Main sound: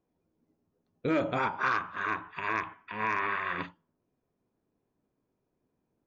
laughter